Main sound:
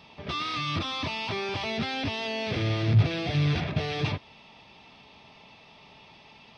guitar